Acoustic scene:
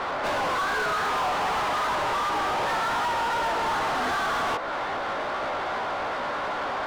crowded indoor